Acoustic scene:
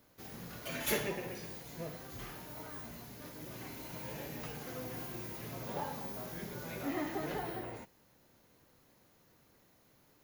cafe